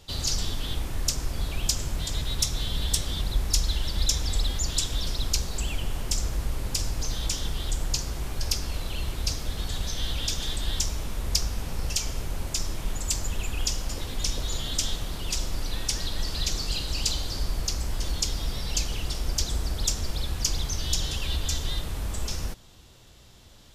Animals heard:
Black-capped Chickadee, Black-throated Blue Warbler, Ovenbird, Red-eyed Vireo